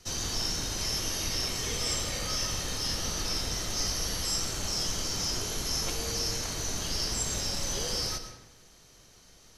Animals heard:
Amazonian Motmot, Undulated Tinamou, White-winged Becard, unidentified bird